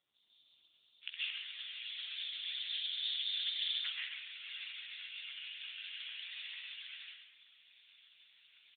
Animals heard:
Black-throated Green Warbler, Ovenbird